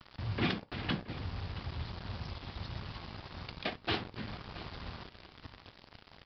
Car doors locking/unlocking
Automatic car doors locking and unlocking using the remote.
remote, unlocking, car, automatic, door, locking